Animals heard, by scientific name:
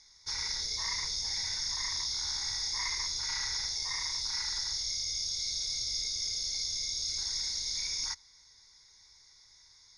Boana albopunctata